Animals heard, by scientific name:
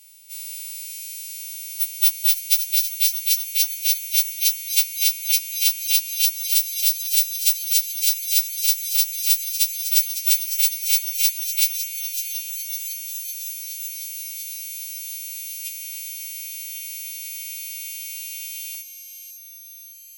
Poecilimon propinquus